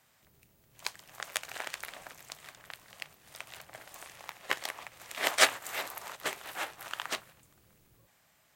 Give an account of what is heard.
Walking on gravel: walking, jogging, running on gravel. Sand and stone movement.
run, running